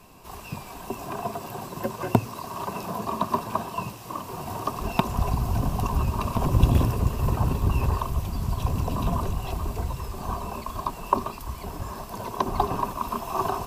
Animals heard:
Kikuyu White-eye